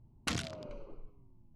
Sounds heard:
gunshot and gunfire, explosion